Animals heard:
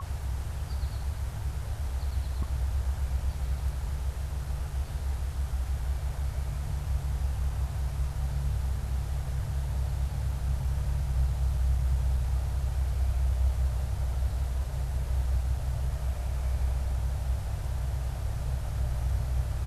American Goldfinch